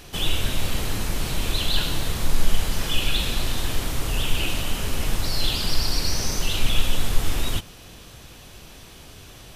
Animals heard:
Black-throated Blue Warbler, Red-eyed Vireo